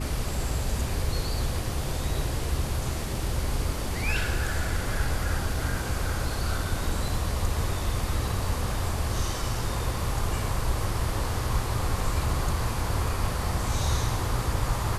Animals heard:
American Crow, Eastern Wood-Pewee, Great Crested Flycatcher